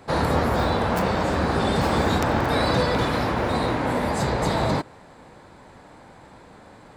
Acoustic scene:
street